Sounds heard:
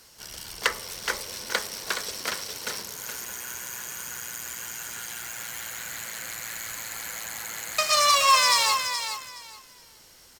bicycle, vehicle